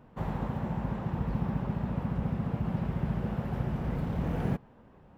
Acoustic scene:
street